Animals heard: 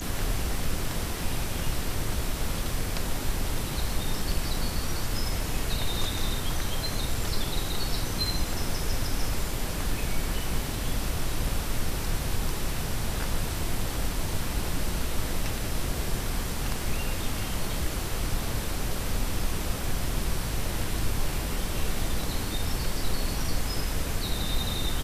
Winter Wren